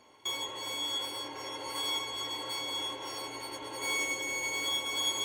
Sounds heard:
bowed string instrument, musical instrument, music